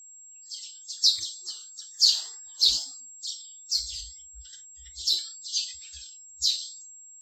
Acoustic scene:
park